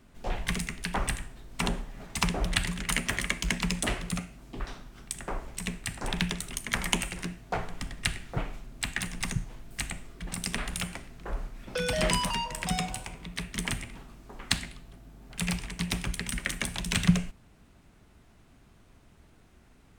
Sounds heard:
footsteps, keyboard typing, phone ringing